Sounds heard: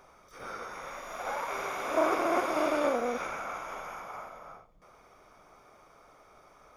breathing, respiratory sounds